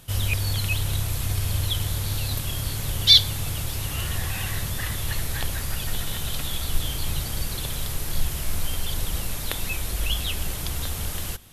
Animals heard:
Erckel's Francolin, Eurasian Skylark, Hawaii Amakihi, Hawaii Elepaio